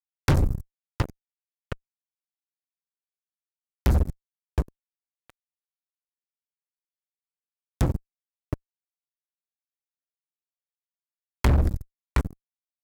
Placing a bullet on a card table.
bullet, gun, place, table